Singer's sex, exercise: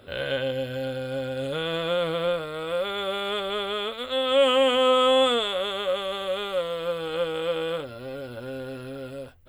male, arpeggios